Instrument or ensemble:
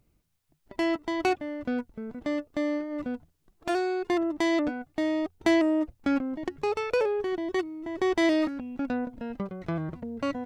acoustic guitar